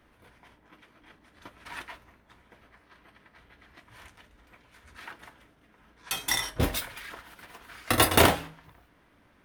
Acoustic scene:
kitchen